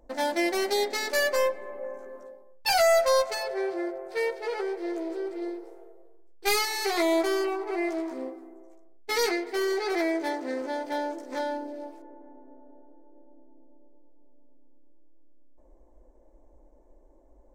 soprano sax solo
Well, for the benefit of Mr Kite, here is a sample clip of audio of myself playing the soprano sax. I was a semi-pro player for many years and always kept an archive of audio clips. Enjoy.
jazz, funk, sax, sample, soprano, saxophone